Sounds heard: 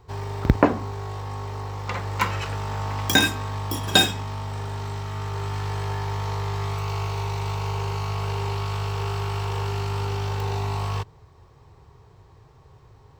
coffee machine, cutlery dishes